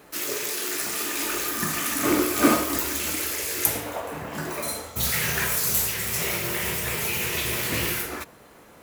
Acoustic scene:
restroom